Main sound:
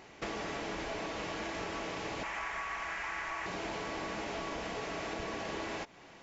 fan